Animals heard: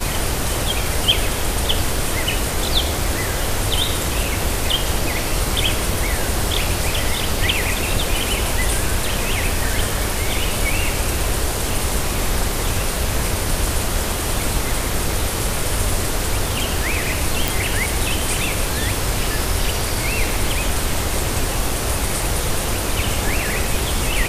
Black-headed Grosbeak